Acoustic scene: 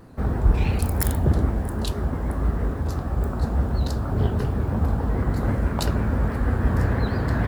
residential area